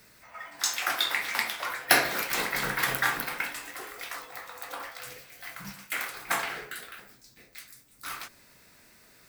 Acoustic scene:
restroom